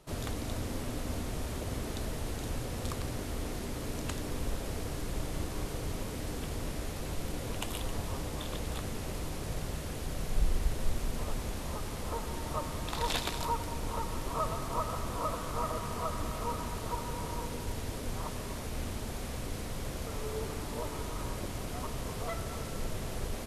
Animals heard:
Canada Goose